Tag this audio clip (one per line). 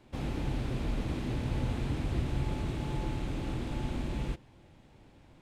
cleaning
clean
Car
washing
wash